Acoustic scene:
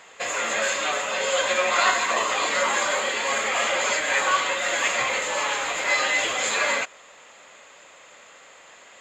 crowded indoor